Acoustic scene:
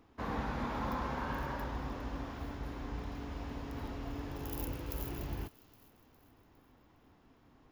elevator